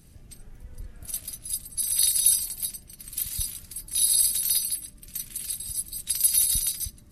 Real sound recording of raising and lowering a metal chain onto concrete. Speed of movement varies.